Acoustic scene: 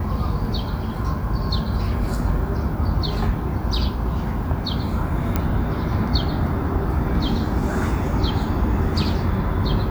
park